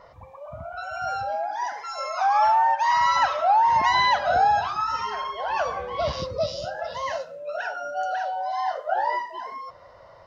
Recorded with an Alcatel OneTouch Flint at a Gibbon sanctuary in southern California. Gibbons are matriarchal, and each group has its own call. You can hear some other visitors of the sanctuary in addition to the gibbon calls.